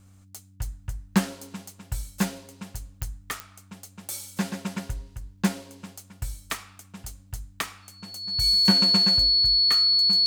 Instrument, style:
drum kit, funk